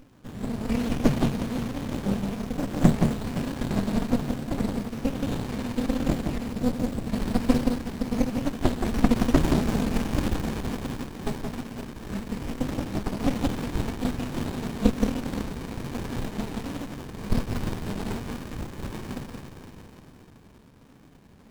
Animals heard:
Red-cheeked Cordonbleu, White-browed Sparrow-Weaver